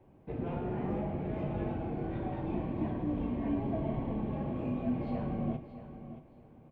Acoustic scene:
subway station